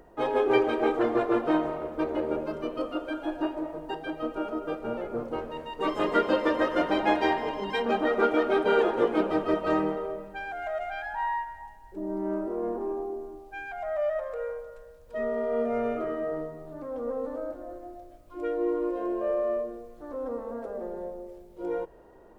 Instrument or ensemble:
wind octet